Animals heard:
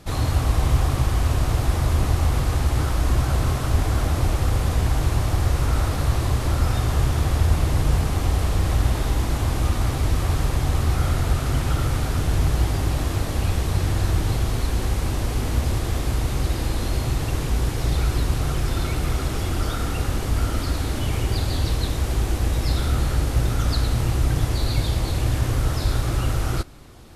American Crow, American Goldfinch